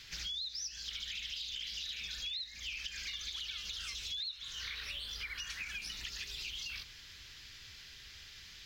Linnunlaulu, lintuja lehdossa / Birdsong, birds singing lively in the grove in the summer, e.g. icterine warbler, garden warbler and grasshopper warbler
Linnut laulavat vilkkaasti lehdossa kesällä, mm. kultarinta, lehtokerttu ja pensassirkkalintu.
Paikka/Place: Suomi / Finland / Vihti, Jokikunta
Aika/Date: 06.06.2002